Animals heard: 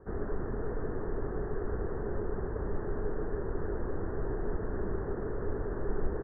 Ovenbird